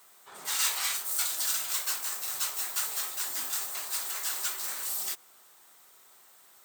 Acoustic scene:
restroom